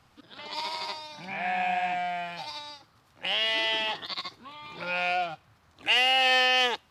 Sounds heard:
livestock and farm animals and working animals, animal